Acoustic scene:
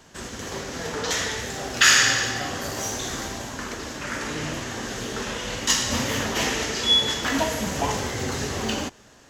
subway station